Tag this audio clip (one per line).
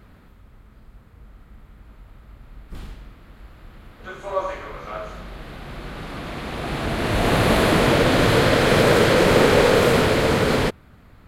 field-recording
binaural